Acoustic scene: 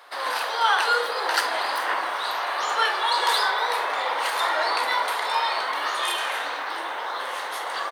residential area